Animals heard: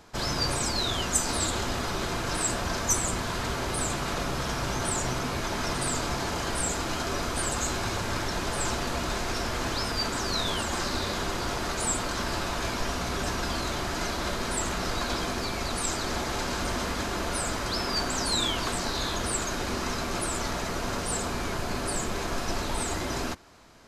Rufous-collared Sparrow, unidentified bird